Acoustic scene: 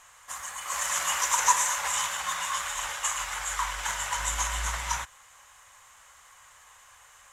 restroom